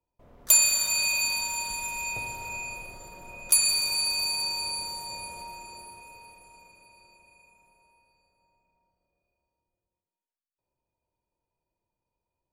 Bell reverb
A bell with a slight reverb added.
bell, reverb